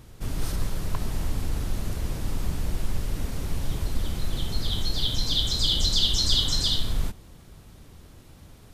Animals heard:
Ovenbird